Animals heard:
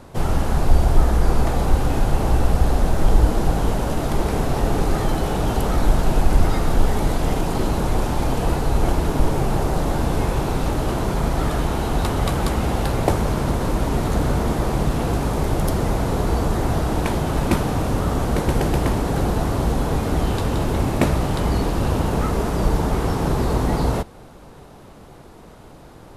American Crow